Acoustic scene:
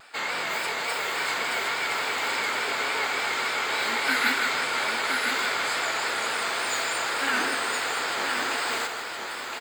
subway